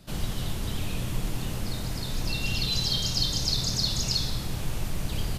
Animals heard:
Hermit Thrush, Ovenbird, Red-eyed Vireo